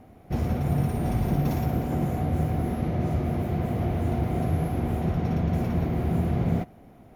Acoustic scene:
subway